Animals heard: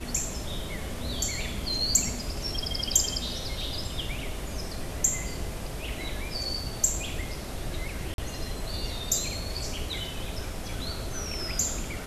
Black-capped Chickadee, Eastern Wood-Pewee, Gray Catbird, Northern Cardinal, Red-winged Blackbird, Song Sparrow